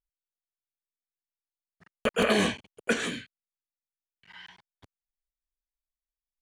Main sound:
throat clearing